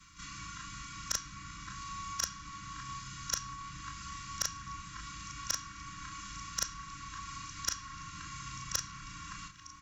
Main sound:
valve